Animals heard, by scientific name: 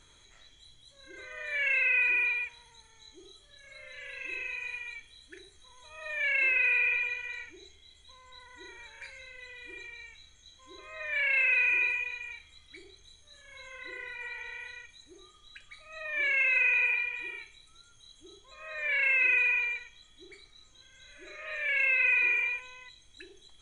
Adenomera diptyx, Leptodactylus labyrinthicus, Physalaemus albonotatus